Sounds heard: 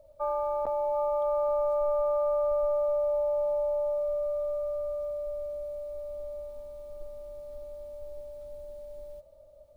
bell